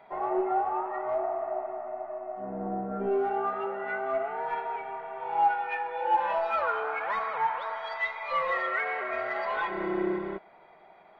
A lament from the suites for (future) cello unaccompanied, generated with a sense of regret in the soft synth Zebra.